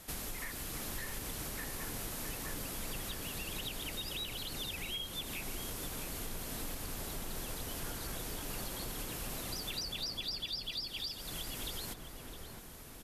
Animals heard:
Erckel's Francolin, Hawaii Amakihi, House Finch